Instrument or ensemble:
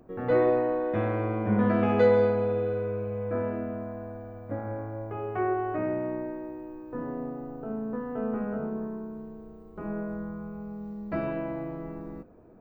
solo piano